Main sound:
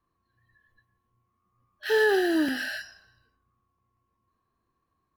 sigh